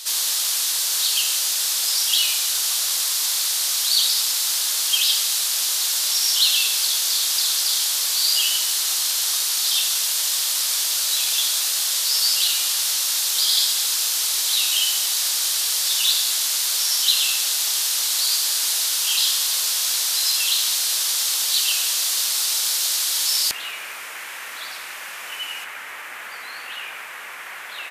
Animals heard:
Ovenbird, Red-eyed Vireo